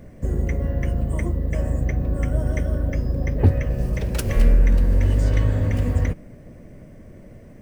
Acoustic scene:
car